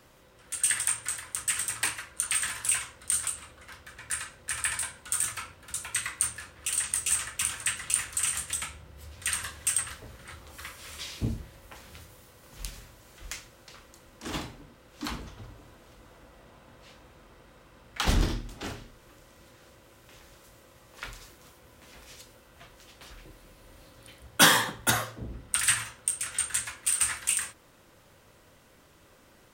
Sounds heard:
footsteps, keyboard typing, window open close